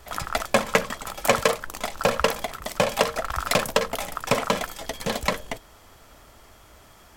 shedDrips2Loop
snow-melt on a shed roof, drips from gutter falling onto old rusting car parts. this is a section from shedDrips2 which forms an interesting rhythmic loop.
recorded at kyrkö mosse, an old car graveyard in the forest, near ryd, sweden.
drip, drips, loop, metal, rhythm, rhythmic, water